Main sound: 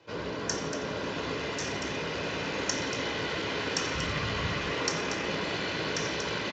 valve